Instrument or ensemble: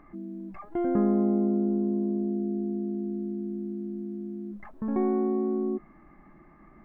electric guitar